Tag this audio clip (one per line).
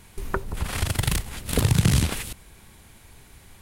foot
footstep
frost
ice
leaves
running
snow
step
walk
winter